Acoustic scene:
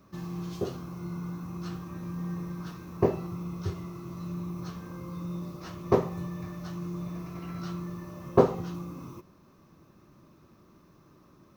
kitchen